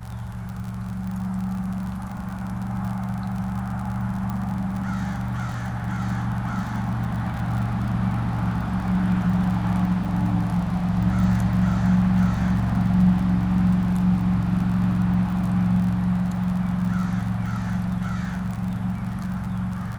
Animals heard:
American Crow, Northern Cardinal